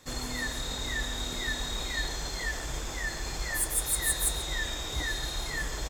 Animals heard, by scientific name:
Phyllomimus inversus